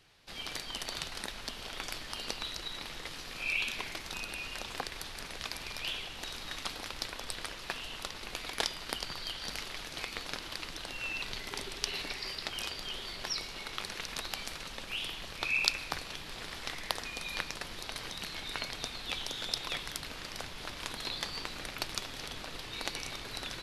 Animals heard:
Apapane, Hawaii Akepa, Iiwi, Omao